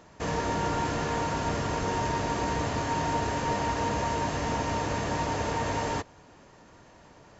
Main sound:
fan